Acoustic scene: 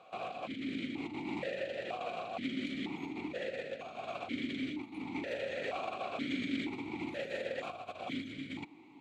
street